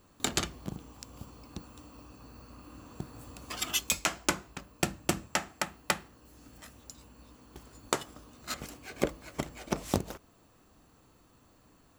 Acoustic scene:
kitchen